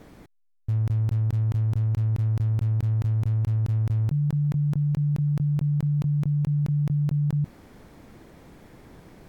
A plucked string synth timbre which sounds like a bass drum and synth bass playing together arranged in the most simple of patterns. This was made with CSound, using its 'pluck' opcode.